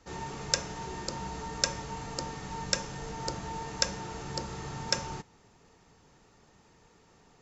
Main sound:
valve